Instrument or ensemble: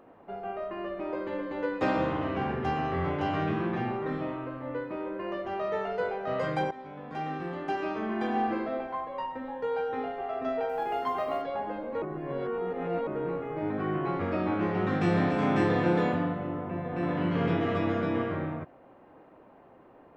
solo piano